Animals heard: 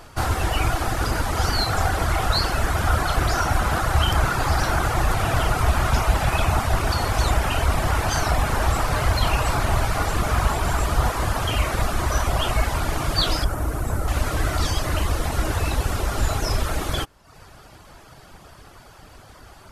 American Crow, Gray Catbird